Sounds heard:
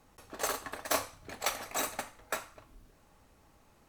cutlery and silverware, domestic sounds and home sounds